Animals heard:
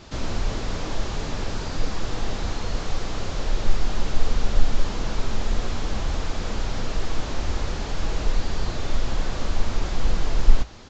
Eastern Wood pewee